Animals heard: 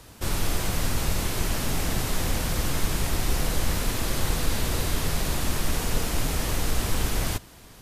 Ovenbird